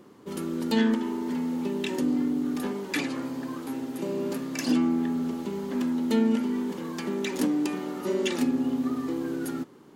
Dark Stringz
Uneek guitar experiments created by Andrew Thackray